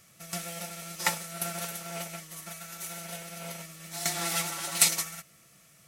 Some bumblebees catch in a glasbox and record the bumble sound inside with a (Panasonic) Ramsa S3 Microphone
BUMBLEBEE, FLY, BEES, BEE